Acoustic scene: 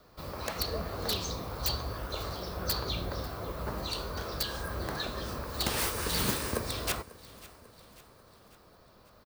park